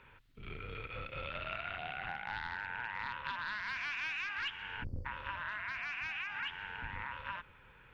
Grudge Movie Croak Sound Interpretation
The sound was created using my own voice drawing in air while croaking.
It was recorded using Mixcraft 6 and a Samson Q1U microphone. The only effects used were a delay set to long repeat, a touch of reverb while mixing and some compression while recording. But the sound is my voice, in fact all the sounds I upload here are self made. :o)